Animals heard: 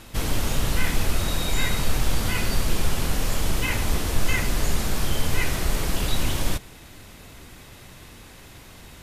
White-breasted Nuthatch, White-throated Sparrow